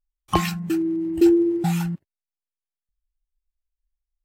kalimba brushing
a short clip of myself playing the kalimba while simultaneously brushing my hand over it's textured hand carved wood.